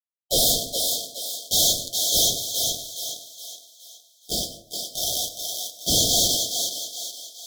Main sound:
sniff